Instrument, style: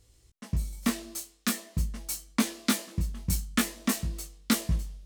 drum kit, funk